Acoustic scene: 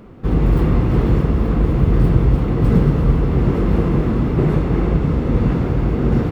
subway